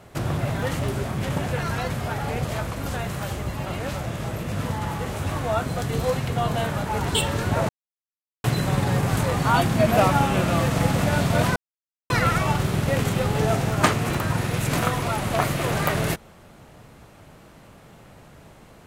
The night market in Siem Reap, Cambodia. Ambient voices and sounds
Cambodia, field-recording, street-sounds